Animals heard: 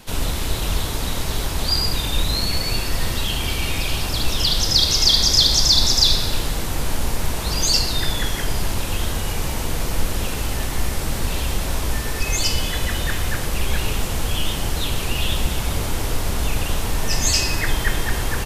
American Robin, Eastern Wood pewee, Hermit Thrush, Ovenbird, Red-eyed Vireo, Scarlet Tanager